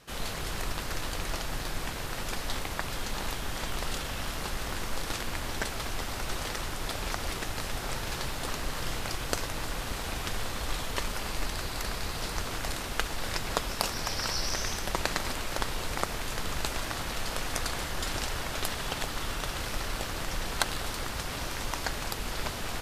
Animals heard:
Black-throated Blue Warbler, Pine Warbler